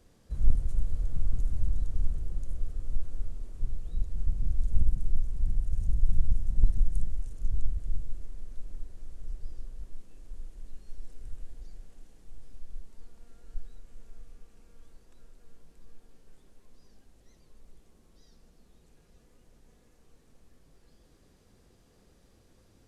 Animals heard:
Hawaii Amakihi